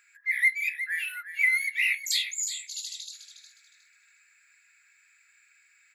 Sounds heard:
bird, wild animals, animal